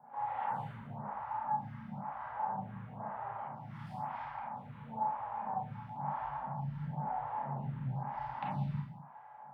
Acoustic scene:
bus